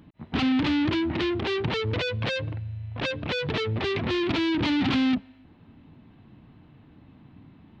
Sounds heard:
electric guitar, guitar, plucked string instrument, musical instrument, music